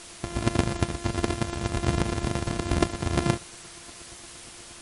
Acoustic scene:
residential area